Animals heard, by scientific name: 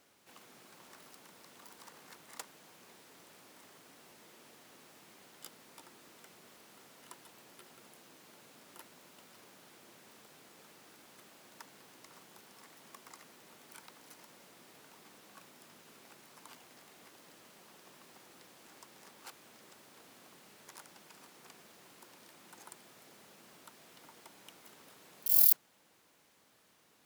Rhacocleis buchichii